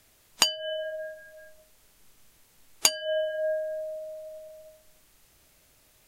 bowl resonance
This is the first sound in a new pack called "In Reality". This new pack was made to showcase the sounds made for stuff like Music Loops before they are distorted. This one is the original recording (with most static removed) of ceramic_crash. I simply hit a small ceramic bowl with a teaspoon 2 times.
bowl, ceramic, percussion, real, resonance